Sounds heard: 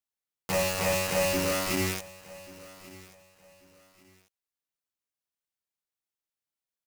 speech synthesizer, speech, human voice